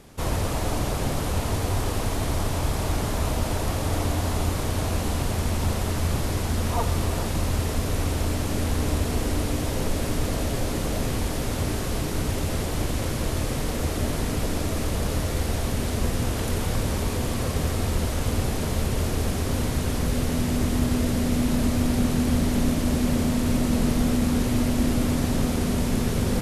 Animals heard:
Canada Goose